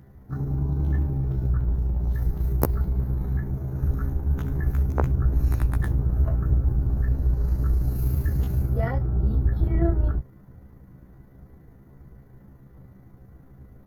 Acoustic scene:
car